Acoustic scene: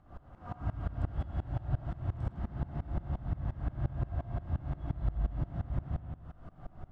subway